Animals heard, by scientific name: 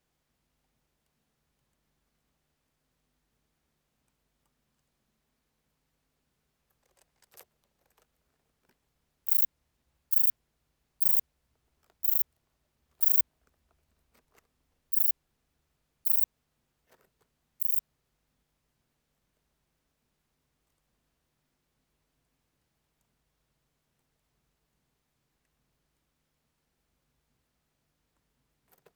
Rhacocleis poneli